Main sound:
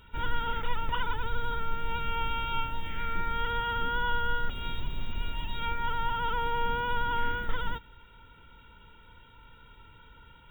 mosquito